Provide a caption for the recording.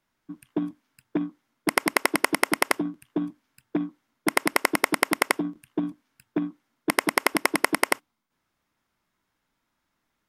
RIVIERE Anna 2017-2018-Aliens War
To create this sound, I recorded myself taping on my computer keyboard. Then with Audacity I reduced the ambiant sound and I isolated two sounds that were completely different. Then I decided to associate both of them. One remembered me the sound of the plastic games when someone pulled the trigger. And the other one sounded as if there was a notification on a computer.
So, I copied the first sound several times and I added the other sound after it. In order to create a rhythm I added some silence and I repeated the second sound three times. I also modified the low and high sounds to make sure that one sound was louder than the other.
This association made me think of a plastic guns struggle. It reminds me of the aliens war with weird sounds that come from galactic arms.
Typologie/morphologie de P. Schaeffer
Descriptif : Ici on entend à trois reprises des impulsions toniques (N’) avant que ne se fassent entendre plusieurs impulsions complexes (X") répétées.
galactic, science-fiction, war, aliens, toys, guns, fighting, plastic